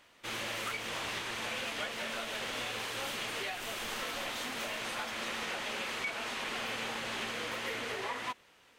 An F train arrives at an underground platform, doors open passenger walks on doors close with recorder inside the train car.
announcement, close, ding, doors, open, subway, ftrain